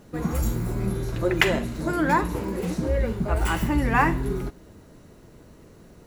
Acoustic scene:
restaurant